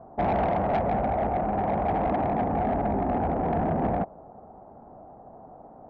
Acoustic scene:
residential area